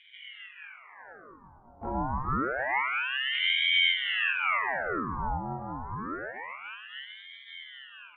sweet chords
e-piano, chord progression in c-major, 80bpm with some delay and huge reverb...
chords, c-major, delay, melody